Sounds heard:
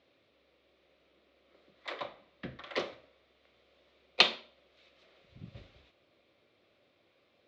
door open close, light switch